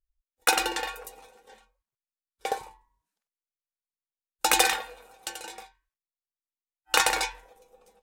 Studio recording of a medium sized empty tin metal can falling and rolling over concrete floor.
GEAR:
Oktava MK-012
Orion Antelope
FORMAT: